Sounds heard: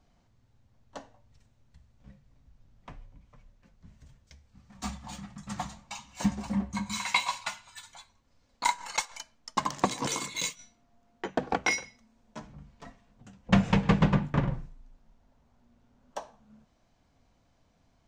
cutlery dishes, light switch, wardrobe drawer open close